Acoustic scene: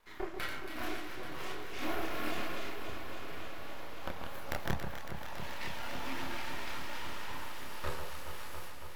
restroom